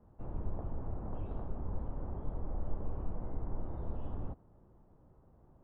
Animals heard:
Blue-headed Vireo, Hermit Thrush, Red-eyed Vireo